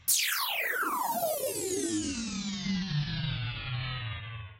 A recorded conversation, time- and pitch-stretched to give a rapid decrease of frequency leading to a low rumble.